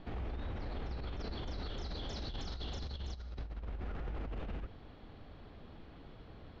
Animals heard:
American Crow, Eastern Wood-Pewee, Ovenbird